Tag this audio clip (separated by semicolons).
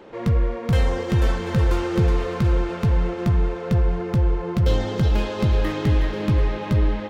ambieant; loop